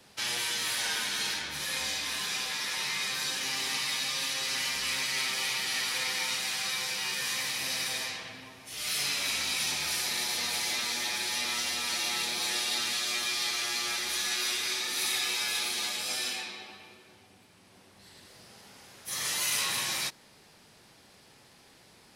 Sierra en empresa
Un sonido de sierra que grabe en mi trabajo
fiel-recordin, industrial, machinery